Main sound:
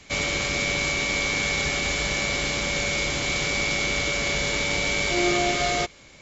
pump